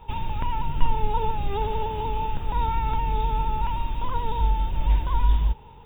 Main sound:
mosquito